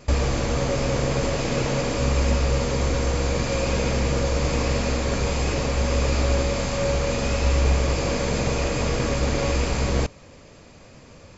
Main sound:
fan